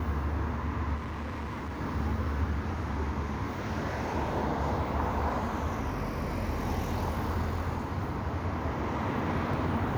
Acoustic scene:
street